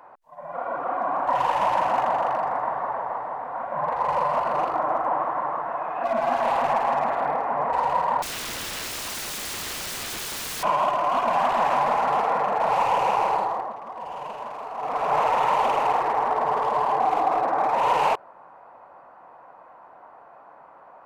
hypnotic line
A flowerloop remix:
This is a rather soft sound with a chill tone. Here I used primarily reverb.